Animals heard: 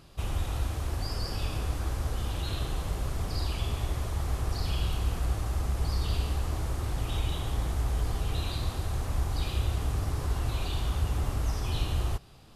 Red-eyed Vireo